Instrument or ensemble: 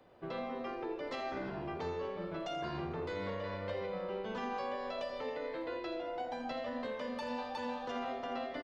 solo piano